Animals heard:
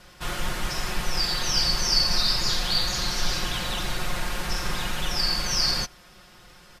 Louisiana Waterthrush, Red-eyed Vireo